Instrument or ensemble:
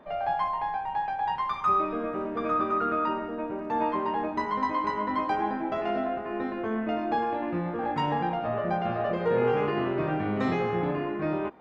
solo piano